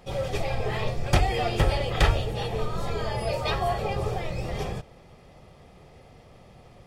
A safe recording in the OHS Lunch room. I mean safe, because people are allowed to use any electronic device, During lunch.